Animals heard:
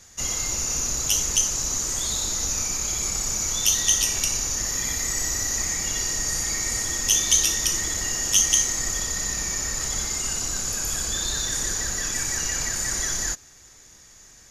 Black-faced Antthrush, Buff-throated Woodcreeper, Hauxwell's Thrush, Piratic Flycatcher, unidentified bird